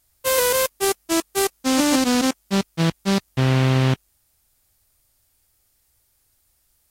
short bach melody
This is a small extract of a bach piece, cant remember what its called. It was created on a novation supernova II which is a analogue sound modelling digital synth. The patch is very simple, a distorted saw wave with a slightly delayed attack mixed with white noise.
mono, synth, Bach, sawtooth, short, wendy-carlos, supernova-II, monophonic, noise